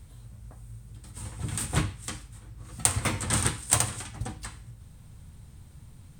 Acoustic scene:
kitchen